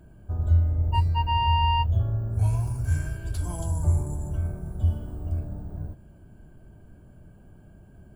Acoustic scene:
car